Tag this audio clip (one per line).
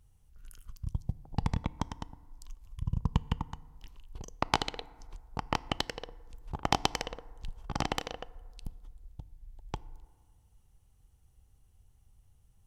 shiver
unpleasant
teeth
grinding